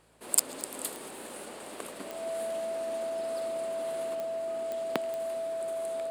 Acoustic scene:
residential area